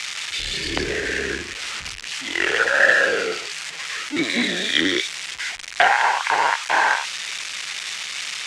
horrible gurgling monster
disturbing, creepy, beast